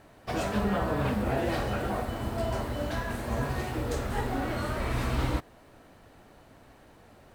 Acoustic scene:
cafe